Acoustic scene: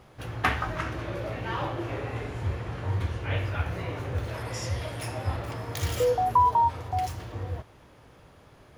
cafe